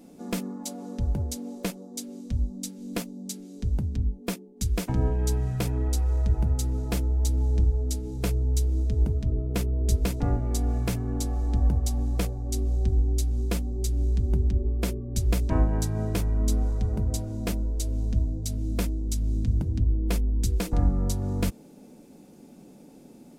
Chill background music for multiple purposes created by using a synthesizer and recorded with Magix studio. Edited with audacity.
Like it?